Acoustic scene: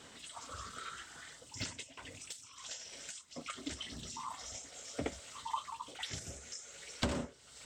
kitchen